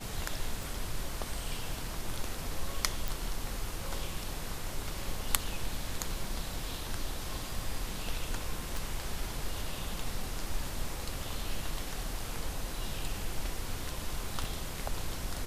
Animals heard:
Red-eyed Vireo